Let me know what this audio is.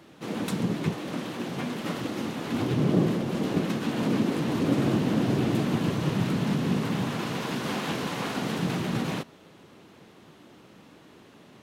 Rain and thunder.